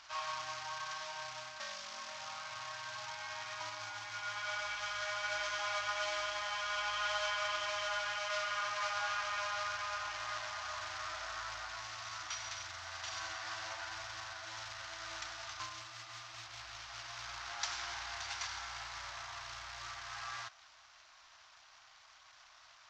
Cave temple - atmo orchestral drone thriller
thrill, ghost, drama, terror, sinister, creepy, phantom, suspense, Gothic, thriller, temple, drone, Cave, orchestral, haunted, background-sound, atmo